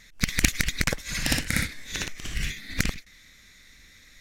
manipulated recording of the back of headphones being rubbed together